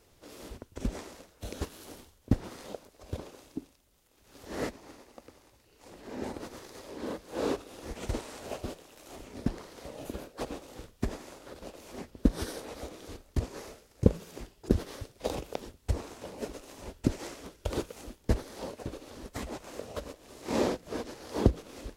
Footsteps Cowboy Boots Damp Sand Created
Created footstep foley of cowboy boots walking in damp sand.
foley, footsteps, fx, sfx, sound, sounddesign, soundeffects, soundfx, studio